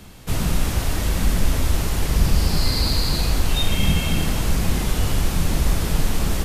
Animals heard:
Pine Warbler, Wood Thrush